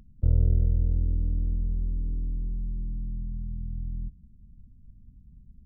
Bass, MIDI note 28, loud, looped
multisample, single-note, bass